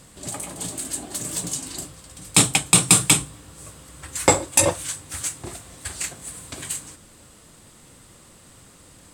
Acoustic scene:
kitchen